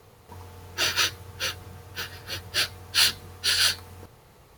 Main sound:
sniff